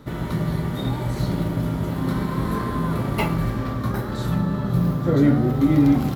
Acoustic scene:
cafe